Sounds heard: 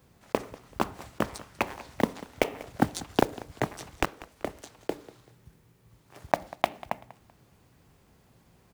run